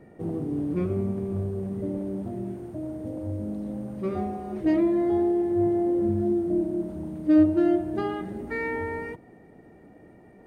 jazz street musicians
Three musicians playing a jazz tune on a cafe terrace in the streets of Cologne. Sony ECM-MS907, Marantz PMD671.
guitar, street-music, cafe, saxophone, jazz, bass